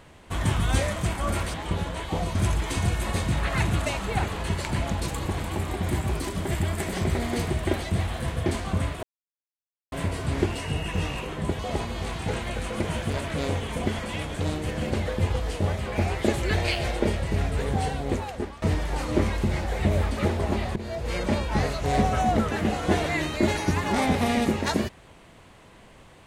Music Second line parade - brass band - binaural stereo recording DPA4060 NAGRA SD - 2011 11 27 New Orleas
Parade is passing from right/middle to left.